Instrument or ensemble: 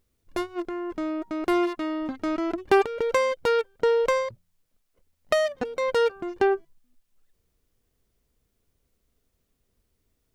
acoustic guitar